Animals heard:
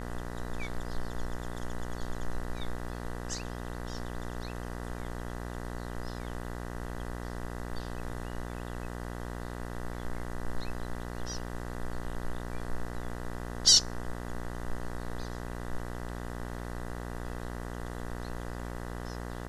Hawaii Amakihi, Warbling White-eye